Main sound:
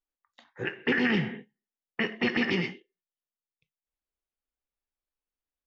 throat clearing